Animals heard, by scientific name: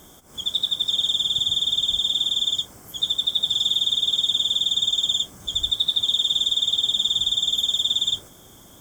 Teleogryllus commodus